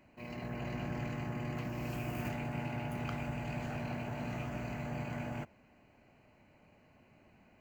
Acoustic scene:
kitchen